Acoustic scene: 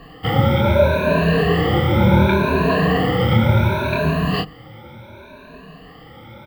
residential area